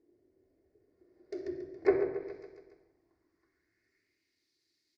a door closes
close, door, closing